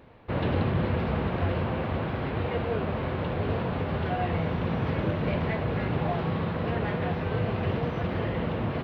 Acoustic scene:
bus